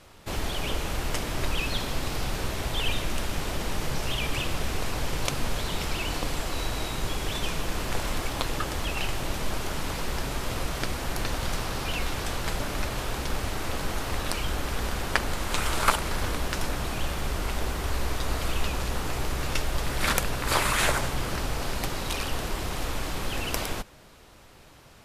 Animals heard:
Black-throated Green Warbler, Red-eyed Vireo